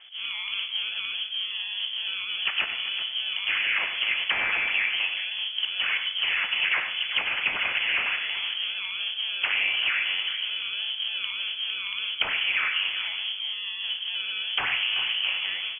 Micbl28rev4
Low, modulated hums with erratic zaps. Made on an Alesis Micron and processed.
zaps, synthesizer, micron, hum, alesis